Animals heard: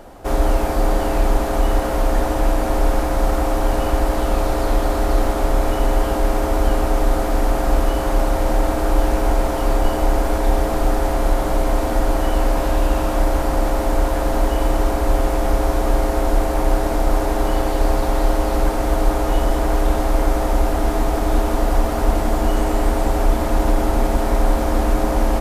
Blackburnian Warbler, Common Yellowthroat